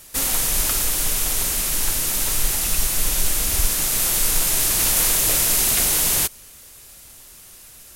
Wind in the bamboo grove